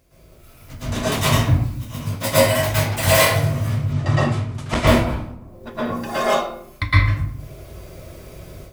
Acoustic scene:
kitchen